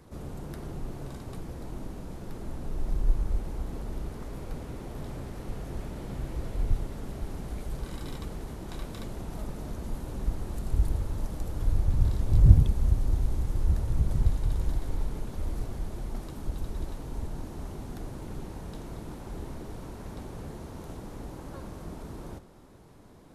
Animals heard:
Canada Goose